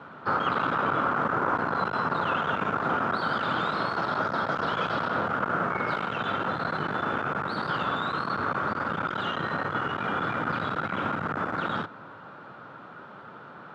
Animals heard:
Black-capped Chickadee, Blue-headed Vireo, Eastern Wood pewee, Hermit Thrush, Ovenbird